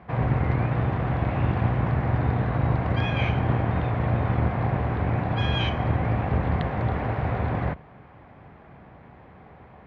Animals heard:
Blue Jay